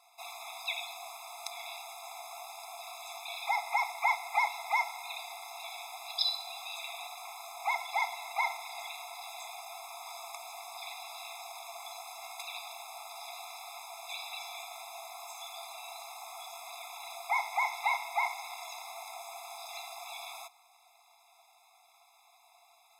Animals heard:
American Crow, Blue-headed Vireo, Eastern Wood pewee, Red-eyed Vireo, Tufted Titmouse